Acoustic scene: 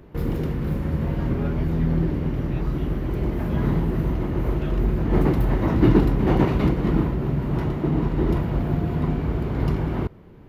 subway